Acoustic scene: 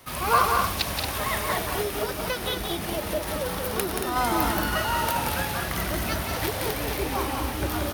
park